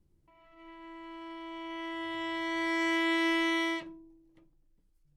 Cello - E4 - bad-dynamics
Part of the Good-sounds dataset of monophonic instrumental sounds.
instrument::cello
note::E
octave::4
midi note::52
good-sounds-id::4395
Intentionally played as an example of bad-dynamics
E4, cello, good-sounds, multisample, neumann-U87, single-note